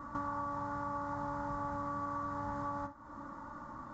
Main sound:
fan